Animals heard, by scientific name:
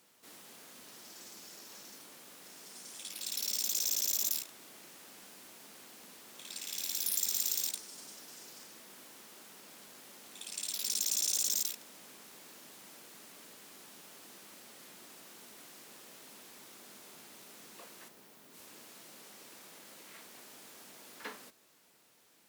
Chorthippus eisentrauti